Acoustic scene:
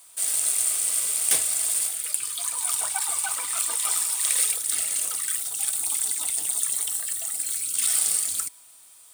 kitchen